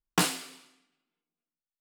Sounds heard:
snare drum, drum, percussion, musical instrument, music